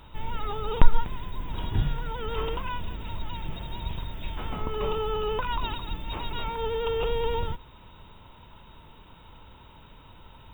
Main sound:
mosquito